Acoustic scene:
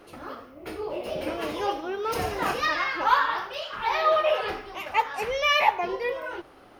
crowded indoor